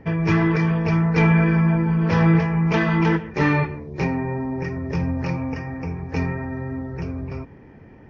I am creator of this piece. Me playing on my Gibson Les Paul electric guitar. I made this so it can be looped and played repeatedly.
electric-guitar, free, guitar, music, original-music, streaming, video-game, video-music